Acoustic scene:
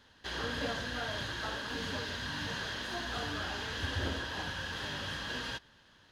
cafe